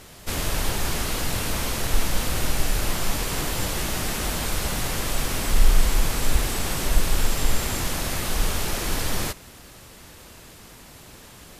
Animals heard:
Golden-crowned Kinglet